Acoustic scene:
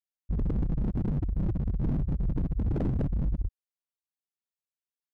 car